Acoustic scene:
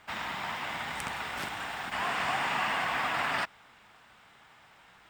street